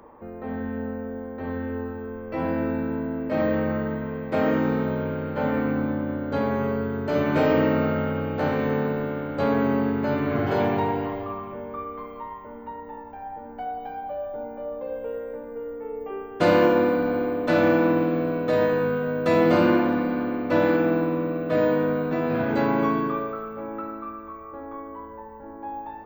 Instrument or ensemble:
solo piano